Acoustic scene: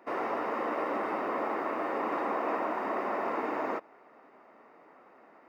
street